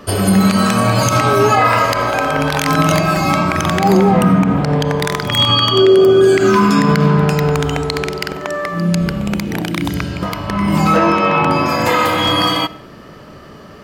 Cellar Cello & Waterphones
Formatted for use in the Make Noise Morphagene. The most apt title perhaps. A suite for, well, cellos and waterphones. Creepy and unusual. Pairs well, with my 100% favorite Morphagene feature, its improvement with SLOWWWWW subtle pitch/timing shifting. A real creepy crawlly reel...
cello, mgreel, morphagene, timestretch, waterphone